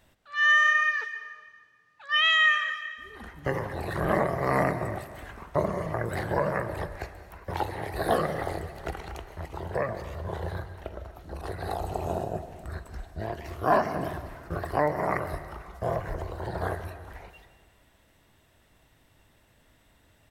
This is a morphagene reel with an assortment of animal noises.